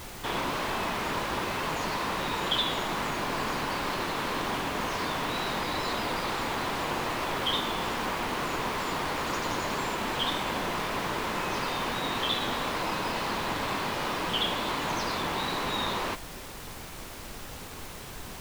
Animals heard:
Golden-crowned Kinglet, Mountain Chickadee, Red-breasted Nuthatch, Western Tanager, Yellow-rumped Warbler